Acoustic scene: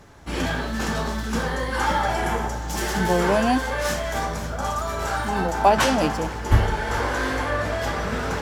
cafe